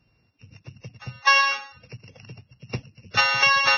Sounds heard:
keyboard typing, phone ringing